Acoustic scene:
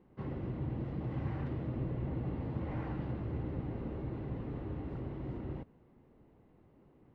car